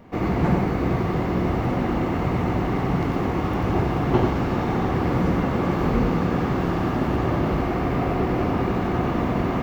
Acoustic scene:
subway